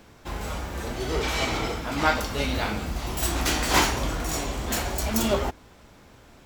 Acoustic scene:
restaurant